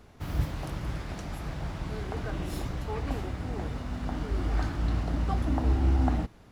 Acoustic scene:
residential area